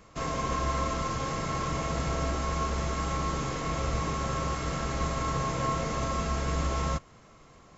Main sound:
fan